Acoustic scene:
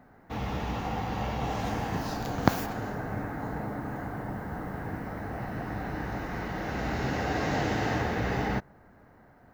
residential area